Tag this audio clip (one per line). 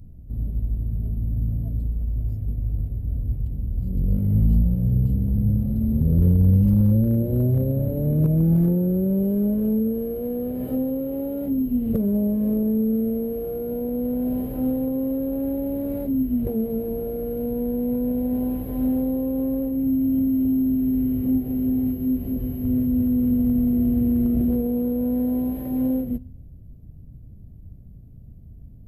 car
drive
driving
engine
gears
motor
race
race-car
racing
shifting